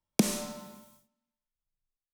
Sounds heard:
snare drum, drum, percussion, musical instrument, music